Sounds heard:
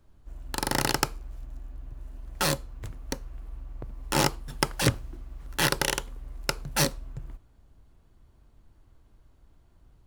squeak, wood